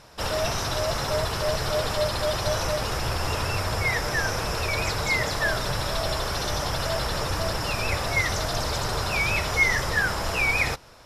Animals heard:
Emerald-spotted Wood-Dove